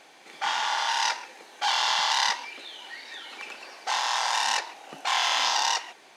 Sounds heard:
bird, wild animals, animal